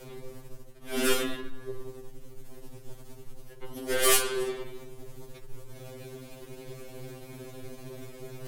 My toaster oven's door makes this screeching sound whenever it gets hot. Pretty harsh and could be good for horror sound design.
Recorded with a Zoom H4N.